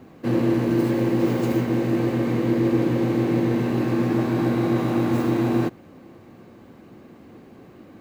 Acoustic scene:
kitchen